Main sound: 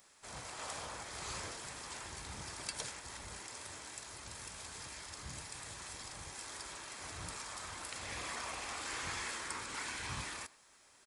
bicycle